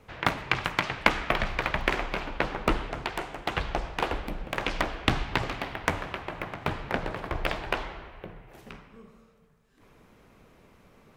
irish dancing
A teenager who is internationally ranked for this style of dancing gives a demonstration in a echoey school gym. There is some applause at the end from the people watching.
Recorded with an AT4021 mic into a modified Marantz PMD661.